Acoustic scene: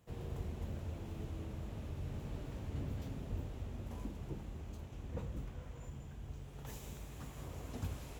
bus